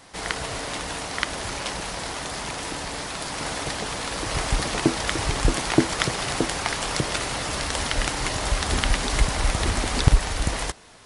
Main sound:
rain